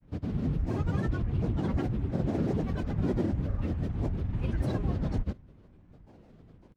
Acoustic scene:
subway